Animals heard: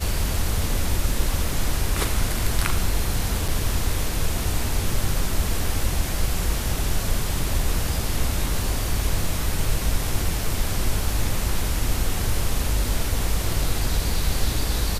Eastern Wood pewee, Ovenbird